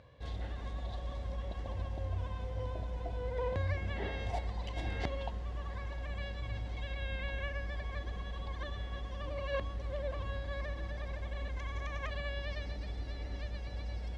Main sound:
mosquito